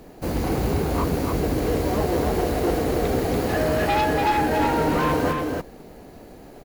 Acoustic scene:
subway